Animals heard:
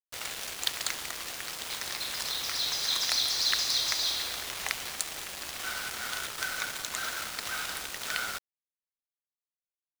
American Crow, Ovenbird